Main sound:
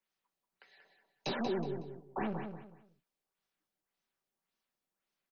throat clearing